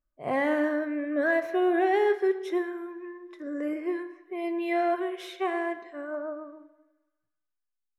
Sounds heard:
female singing, human voice, singing